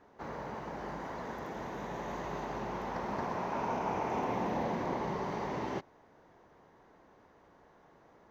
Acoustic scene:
street